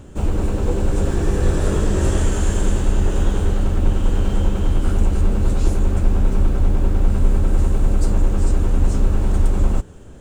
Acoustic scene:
bus